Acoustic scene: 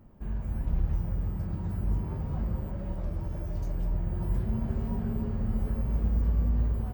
bus